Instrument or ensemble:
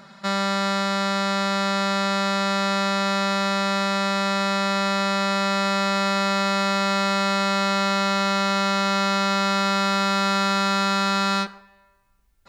accordion